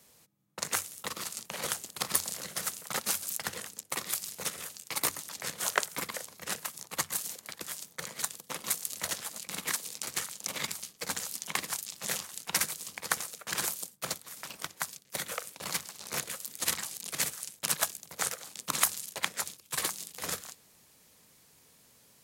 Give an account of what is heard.
Footsteps Walking On Gravel Stones Fast Pace
Asphalt, Beach, Boots, Clothing, Concrete, Fabric, Fast, Fast-Pace, Fast-Speed, Footsteps, Gravel, Loose, Man, Outdoors, Path, Pavement, Road, Rock, Running, Sand, Shoes, Sneakers, Snow, Staggering, Stone, Stones, Trainers, Trousers, Walking, Woman